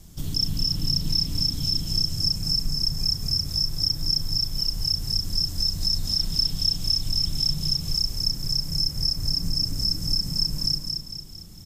Hilly Fields Park, London, UK